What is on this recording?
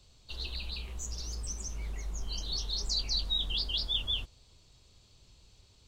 A field recording test to hear what these low noise omni capsules sound like. There will be no stereo field because both capsules were very close together in a Dead Cat, windy conditions.FEL BMA1 pre.